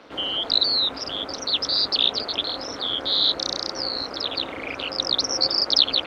Eurasian Skylark, Alauda arvensis, singing high in the sky it's typical twittering song during spring. Marantz PMD671, Vivanco EM35 on parabolic shield.
skylark, Alauda-arvensis